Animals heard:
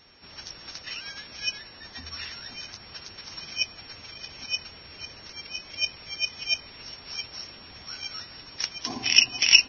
Pale Prinia, Pygmy Batis